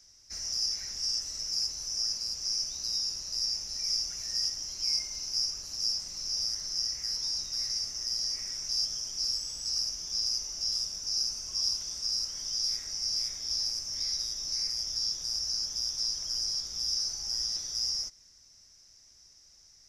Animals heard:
Black-faced Antthrush, Gray Antbird, Hauxwell's Thrush, Piratic Flycatcher, Russet-backed Oropendola, Screaming Piha, Thrush-like Wren